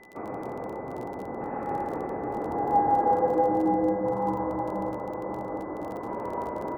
SRS Horror Tonal Ambient Ghosts
A rusted gate from Goa, India thrown into a sampler and processed in Ableton Live.
Ambient, Horror, Paranormal, Thriller